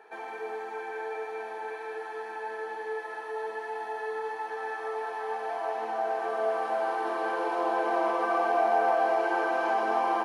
laser surgery
A dynamic dark ambient soundscape with mysterious technologic vibe.
film, free, surgery, ambient, electronic, soundscape, soundtrack, medicine, game, cyber, movie, cyberpunk